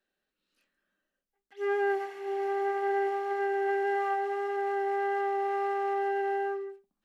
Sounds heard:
wind instrument and woodwind instrument, musical instrument, music